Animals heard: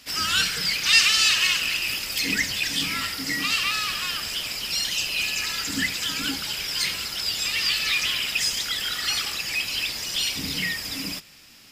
Hadada Ibis